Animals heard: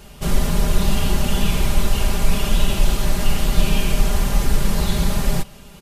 Red-eyed Vireo, Scarlet Tanager